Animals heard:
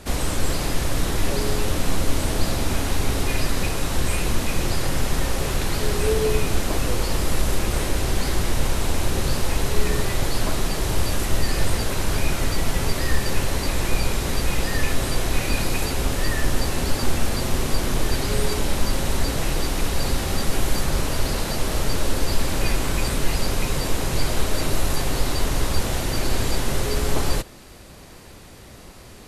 White-tipped Dove